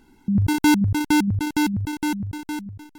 For this sound, I wanted to look for the effect of a failing machine and a repetition.
For that, I incorporated several sounds sinusoids and square with various tones. Then I added the effect to truncate silence, then equalization. Finally I added the repetition to stress this effect of failure then one melted in closure.